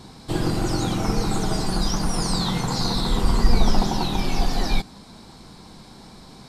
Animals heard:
Rufous-collared Sparrow, Yellow-backed Oriole